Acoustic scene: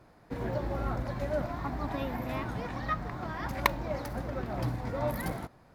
park